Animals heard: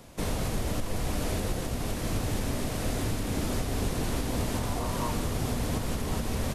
Canada Goose